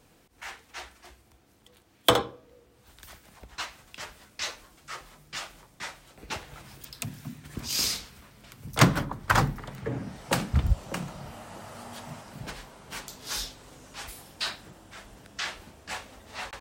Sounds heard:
cutlery dishes, footsteps, window open close